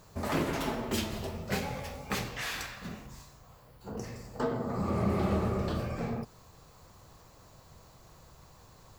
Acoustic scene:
elevator